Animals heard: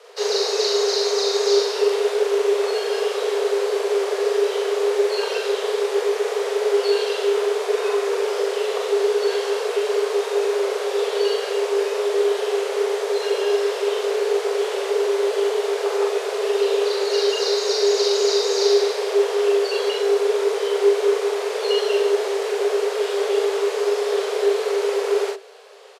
Blue Jay, Ovenbird